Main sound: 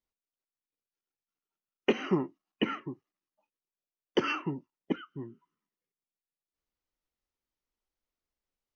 cough